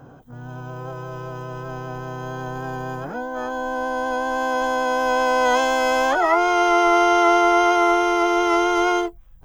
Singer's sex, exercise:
male, long tones